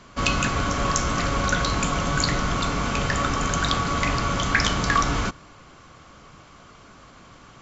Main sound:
pump